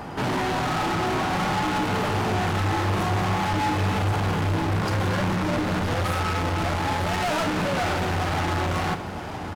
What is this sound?
This is the Taxi Stand outside the Avalon Dance Club in Hollywood, CA. One can hear a mixture of Armenian chattering, traffic driving by, and the reverberant music coming from the inside of the club.